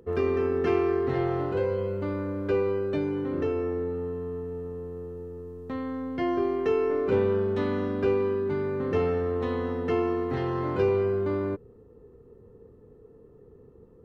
Piano Piece (from Million Words)